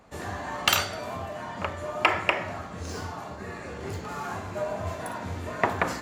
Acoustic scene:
restaurant